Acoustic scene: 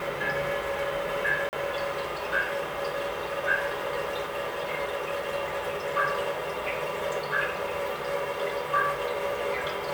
restroom